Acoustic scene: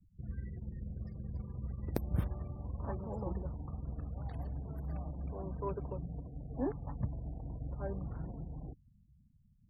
car